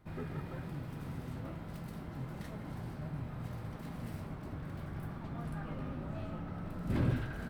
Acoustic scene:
bus